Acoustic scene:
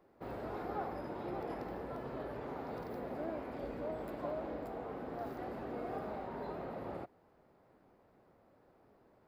crowded indoor